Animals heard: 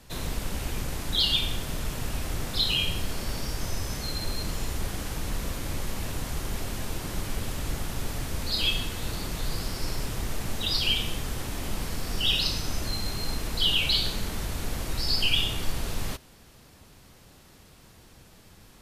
Black-throated Blue Warbler, Black-throated Green Warbler, Red-eyed Vireo